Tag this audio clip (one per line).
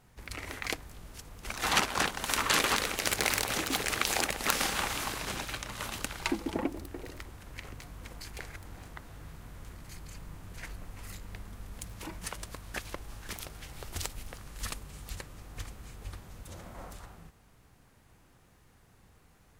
gardening
digging